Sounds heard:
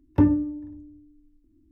bowed string instrument, musical instrument, music